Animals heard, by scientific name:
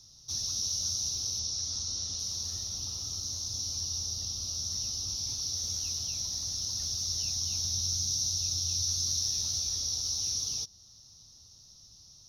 Magicicada cassini